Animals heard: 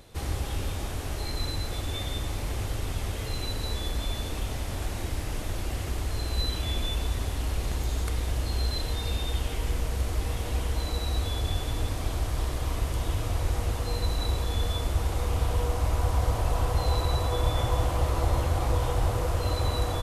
Black-capped Chickadee